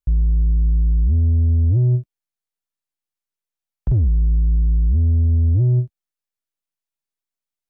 LS TM BASSLOOP 030 125 Am
house, techno, minimal